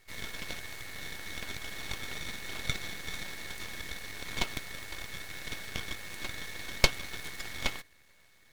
Hydrophone Newport Wetlands Pontoon Movement 02
This is a collection of sounds gathered from the Newport Wetlands Nature Reserve in Newport, UK.
I had the chance to borrow a hydrophone microphone from a very generous and helpful friend of mine.
There is quite a bit of high frequency hissing where I had to boost the gain to get a decent signal, but on a few (I thought I had broken the microphone) you can also hear the power line hum. It was a surprise to hear!
hydrophone, lake, squeaks, underwater